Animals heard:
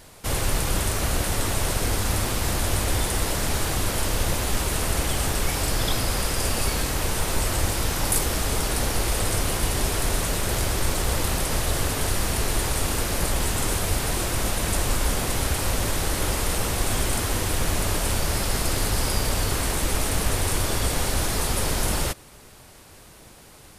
Orange-crowned Warbler